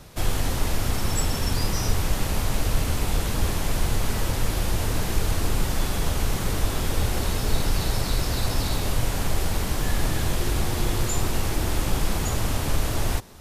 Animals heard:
Black-throated Green Warbler, Blue Jay, Ovenbird